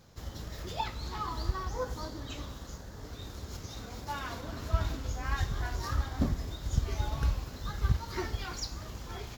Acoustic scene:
park